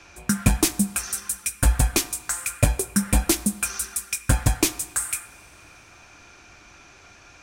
A drumloop from the past...in your present time !
With Chorus feedback !
Beatbox, CR, Drumloop, Minimalist